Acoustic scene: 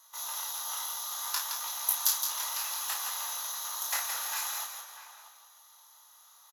kitchen